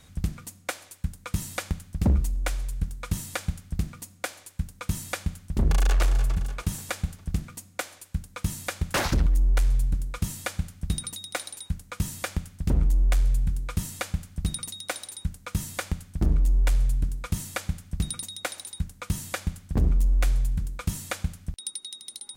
sped up break using sounds from this website